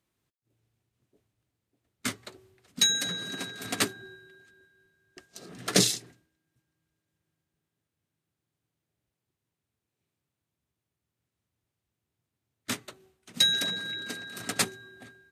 caja registradora
open and close a cash register
cash, money, register